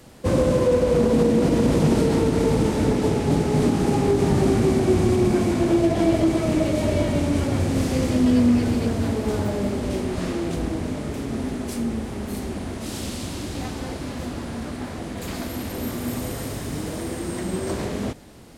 Medellin Metro Busy Frequent Walla AmbiX
Ambience and walla from a Medellin's metro station with frequent trains passing by AmbiX Recorded with Zoom H3-VR.
Busy-Subway, Walla, Ambience, Crowd, Metro, Waiting-Subway